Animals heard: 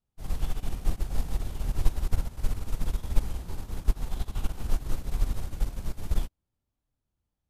Red-eyed Vireo